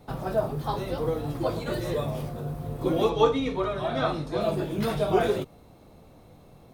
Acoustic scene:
crowded indoor